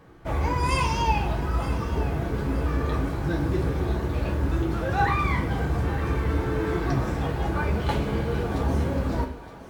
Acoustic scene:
residential area